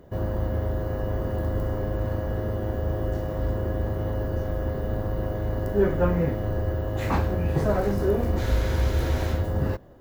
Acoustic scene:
bus